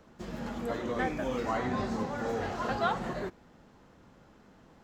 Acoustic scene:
crowded indoor